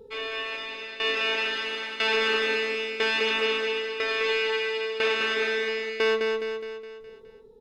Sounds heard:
bowed string instrument, musical instrument, music